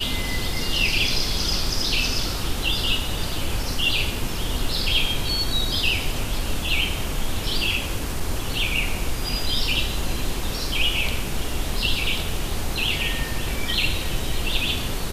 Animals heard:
Hermit Thrush, Ovenbird, Red-eyed Vireo